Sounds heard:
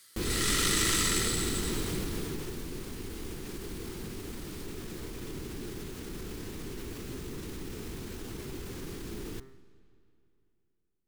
engine starting, engine